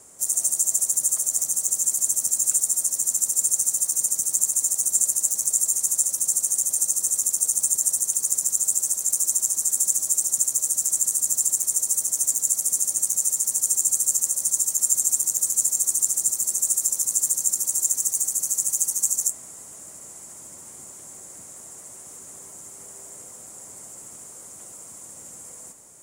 160713 FX Single Cicade or Cricket at Night M-RX
Recorded in Bielowieza Forest (Poland) with MKH50
Night, Cricket, Forest, Cicade